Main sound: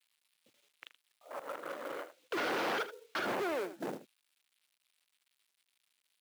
cough